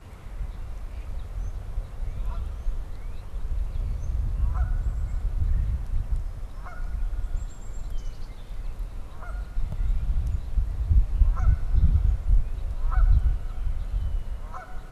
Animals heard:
Black-capped Chickadee, Canada Goose, Mallard, Northern Cardinal, Red-bellied Woodpecker, Red-winged Blackbird